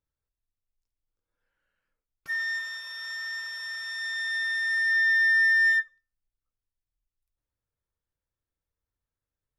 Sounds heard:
wind instrument and woodwind instrument, musical instrument, music